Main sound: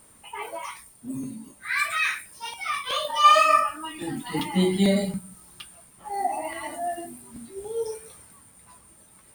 sneeze